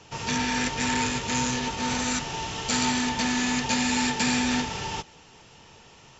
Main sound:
slide rail